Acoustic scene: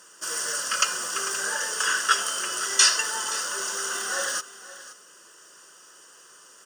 restaurant